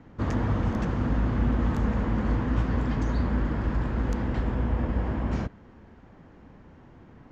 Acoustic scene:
residential area